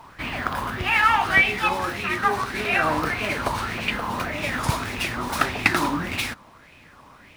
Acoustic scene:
park